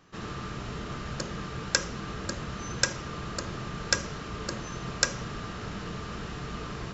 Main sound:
valve